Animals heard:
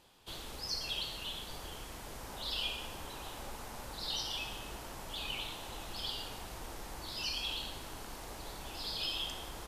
Red-eyed Vireo